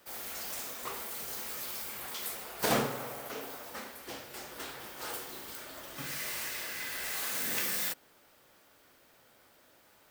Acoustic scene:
restroom